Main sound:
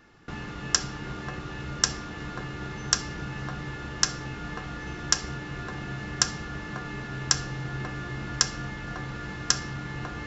valve